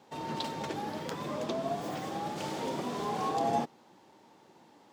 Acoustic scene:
subway